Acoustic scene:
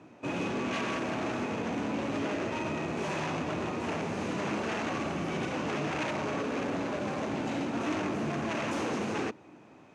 cafe